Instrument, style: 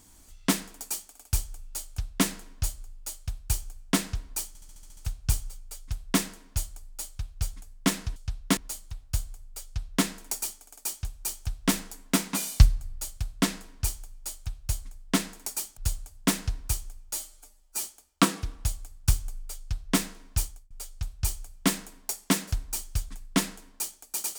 drum kit, hiphop